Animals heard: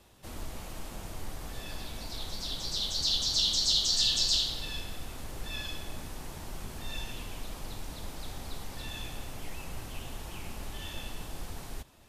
Blue Jay, Ovenbird, Scarlet Tanager